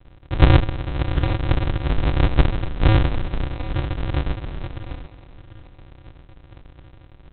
The entrance / smoking area of a British nightclub midway through the night on a quiet Friday. The club overlooks a main road.